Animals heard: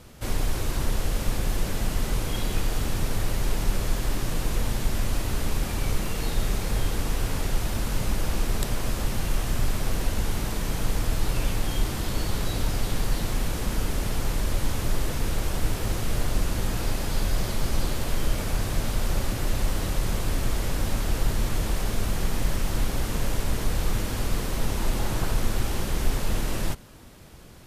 Hermit Thrush, Ovenbird